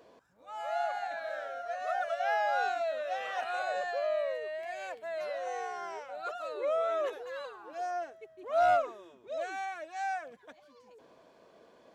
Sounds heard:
cheering, human group actions